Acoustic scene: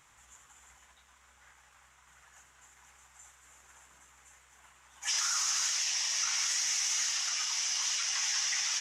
restroom